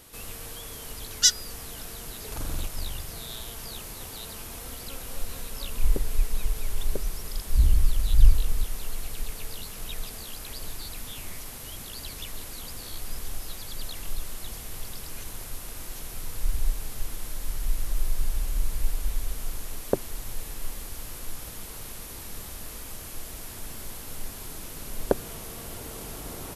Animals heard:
Eurasian Skylark, Hawaii Amakihi